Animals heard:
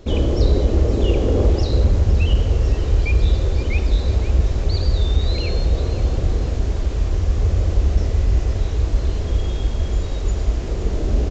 Gray Catbird, Song Sparrow